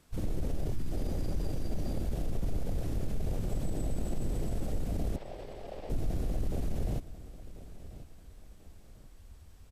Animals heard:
Blackpoll Warbler, Yellow-rumped Warbler